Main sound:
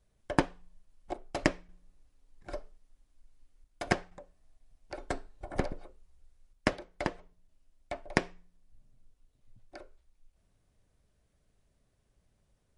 sewing machine